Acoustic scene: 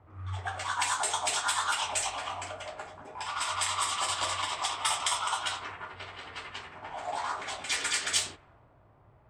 restroom